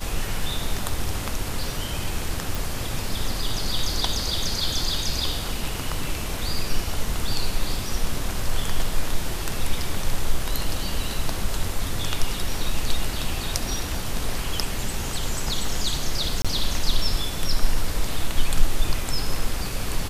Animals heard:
Black-and-white Warbler, Blue Jay, Eastern Phoebe, Ovenbird